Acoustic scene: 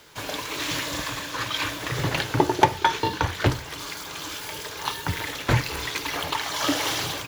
kitchen